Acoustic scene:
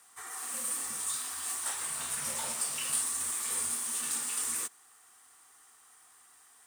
restroom